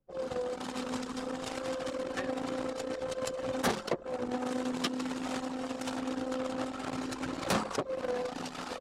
Mix spodni
Pouring concrete into a pump
constrution-site, machinery, concrete